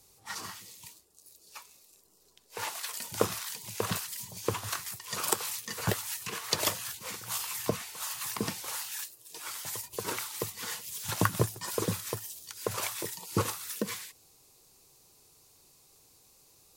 Kneading dough in metal pot
Performed foley recording of a person kneading or mashing corn dough in a metal pot.
Sennheiser 416 into Neve Portico, Reaper.
masa, maiz, amasando, table, pot, metal, olla, foley, hands, recording, knead, kneading, dough